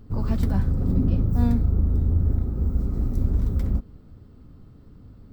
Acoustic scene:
car